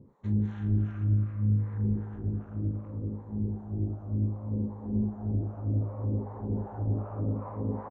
After the bombing
sound of nightmare and horror
War, Ambient, Atmosphere, Nightmare, Horror, Drone, Movie